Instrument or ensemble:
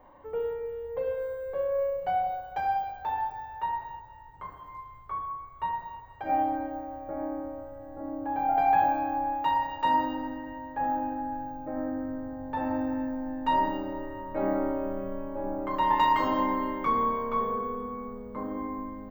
solo piano